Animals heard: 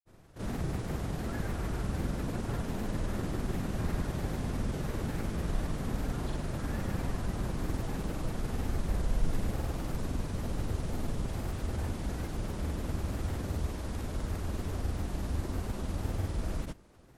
Canada Goose